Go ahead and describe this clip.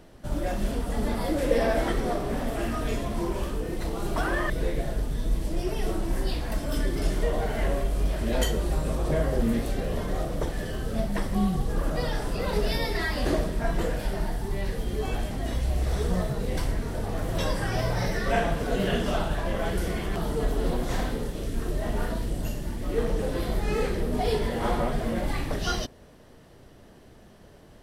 Restaurant Suzhou China
Restaurant ambiance in Suzhou, China.